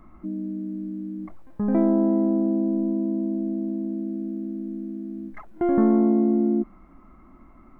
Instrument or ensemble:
electric guitar